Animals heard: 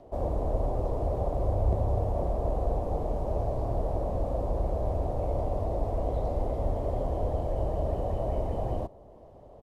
Northern Cardinal